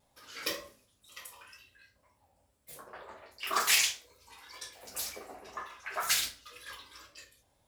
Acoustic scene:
restroom